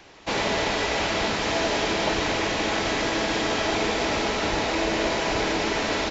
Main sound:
fan